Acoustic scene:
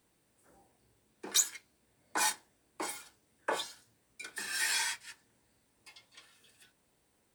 kitchen